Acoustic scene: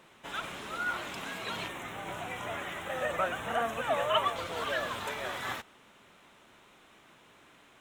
park